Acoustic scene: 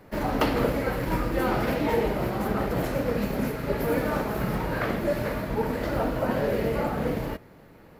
subway station